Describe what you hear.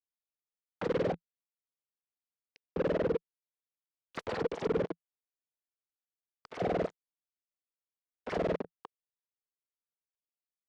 alien sound
alien random sound funny